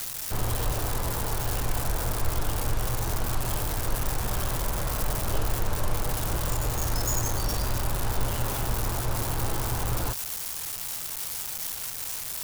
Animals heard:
Brown Creeper, Red-eyed Vireo